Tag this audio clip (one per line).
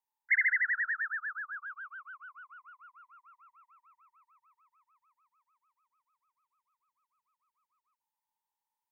frequency-modulation
low-pass
lowpass
oscillator